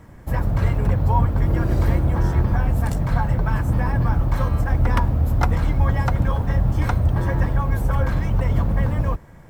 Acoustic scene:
car